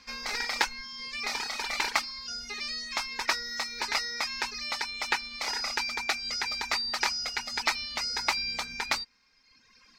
Pipe and Drum
You can hear two members of the Vale of Atholl Junior Pipeband. They played this tune in Pitlochry in October 2008, after I asked them for permission to record it. Thanks again.
AEVOX binaural microphones into iriver ihp-120.